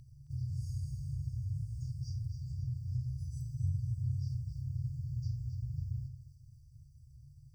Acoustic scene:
subway